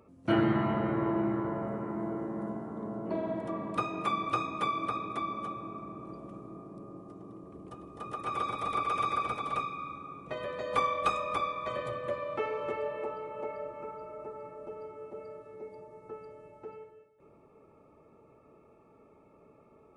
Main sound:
piano